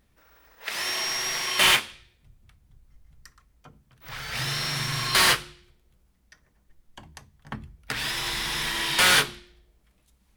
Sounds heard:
tools